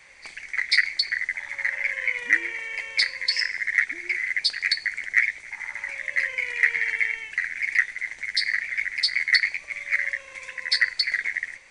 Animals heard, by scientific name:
Boana raniceps, Dendropsophus minutus, Dendropsophus nanus, Physalaemus albonotatus, Pithecopus azureus